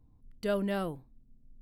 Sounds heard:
female speech and woman speaking, speech, human voice